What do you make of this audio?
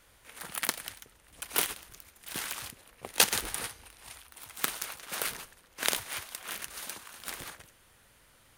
Steps on undergrowth
Walking on cracking undergrowth in a forest on Tenerife, Spain in December. Recorded with an Olympus LS-12 and a Rycote windshield.
chaparral, forest, understorey, walk, crack, scrub, footstep, shoe